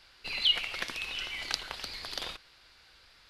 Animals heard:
Apapane, Red-billed Leiothrix